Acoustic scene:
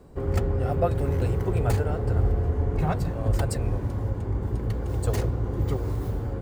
car